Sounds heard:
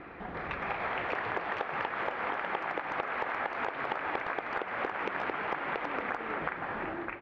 applause, human group actions